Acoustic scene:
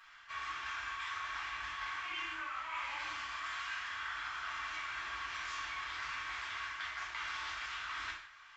subway station